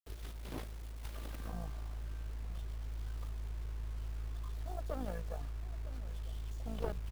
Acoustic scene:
car